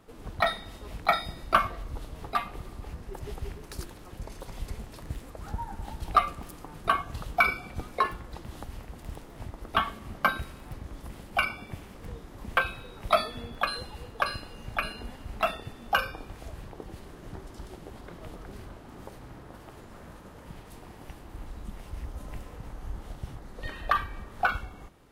Phantom Railings walking alone
Sound from the public intervention "Phantom Railings" (2012) in Malet Street Gardens, Bloomsbury, London. Walking along a wall with sensors that trigger metallic sounds, which vary according to pedestrian's speed and proximity. The interactive sound sculpture wants to make evidence of the absence of railings, which were removed from this park during the WWII. Recorded with a Zoom H1 Handy Recorder.
gardens, parks, footsteps, railings, iron, pedestrians, public-installation, steps, walk, metallic, walking, sound-art